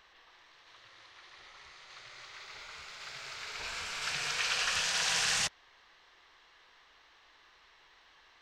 sink tweak
A kitchen sink sample tweaked to sound like a swell.